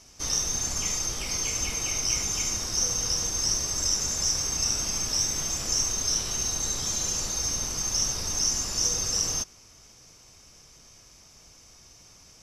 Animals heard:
Black-throated Antbird, White-winged Becard, unidentified bird